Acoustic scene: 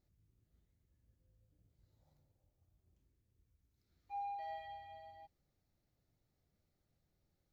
elevator